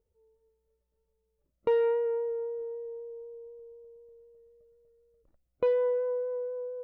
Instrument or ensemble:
electric guitar